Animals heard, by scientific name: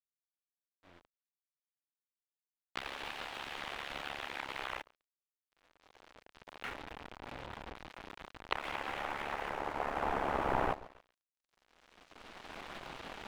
Tettigonia caudata